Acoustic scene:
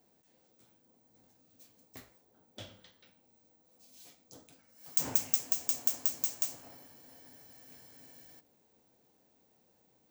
kitchen